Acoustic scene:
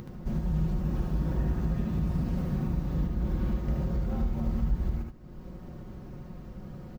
park